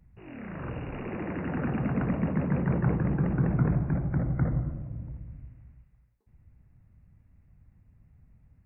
Strange engine failure 01
This sound is created from creaky sound recorded by Sony IC Recorder by apply Delay:
Delay tipe: boucing ball
Delay level per echo: -1,00 dB
Delay time: 0,001
Pitch change effect: pitch/tempo
Pitch change per echo: 1,000
Number of echoes: 30;
and Pitch/speed -85% and +25%